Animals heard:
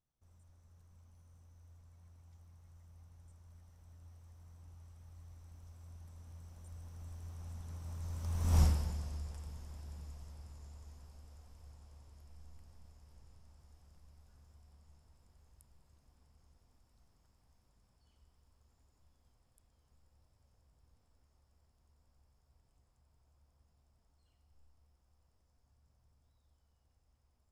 Eastern Wood-Pewee, Northern Flicker, unidentified bird